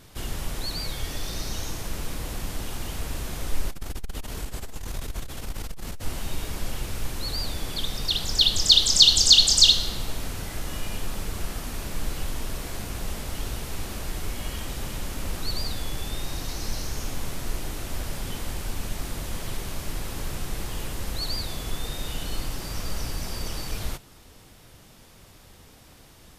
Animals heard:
Black-capped Chickadee, Black-throated Blue Warbler, Eastern Wood pewee, Ovenbird, Red-eyed Vireo, Wood Thrush, Yellow-rumped Warbler